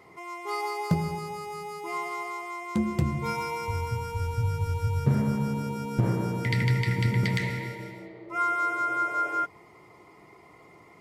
Wild West #2
Wild West sound made in FL Studio.
2021.
calm, clean, cowboy, desert, drums, electric, harmonica, old-west, percussion, sample, snare, spaghetti, splash, trumpet, violin, west, western, whistle, wild-west